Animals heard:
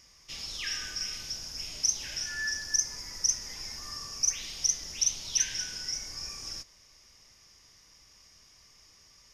Black-faced Antthrush, Bright-rumped Attila, Buff-breasted Wren, Hauxwell's Thrush, Screaming Piha